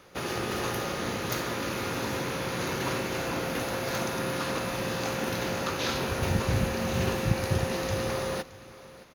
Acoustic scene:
residential area